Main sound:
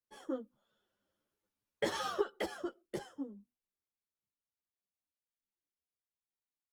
cough